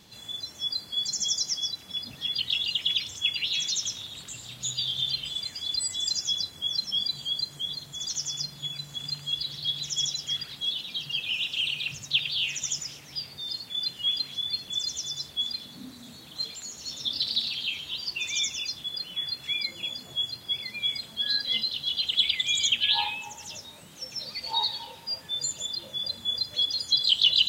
Farmyard Ambience
A stereo field recording of a farmyard at springtime. Rode NT4 > FEL battery pre amp > Zoom H2 line in.
xy, cow